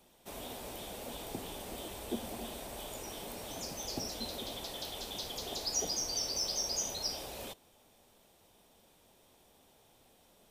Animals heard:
Brown Woodland-Warbler